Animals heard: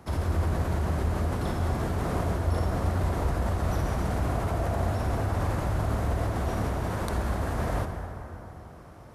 Hairy Woodpecker